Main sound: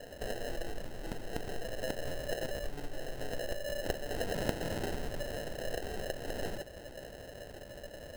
mosquito